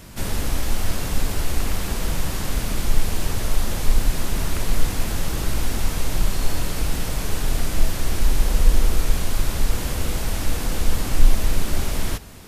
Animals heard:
Black-throated Green Warbler